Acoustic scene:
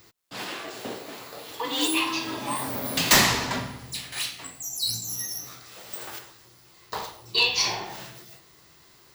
elevator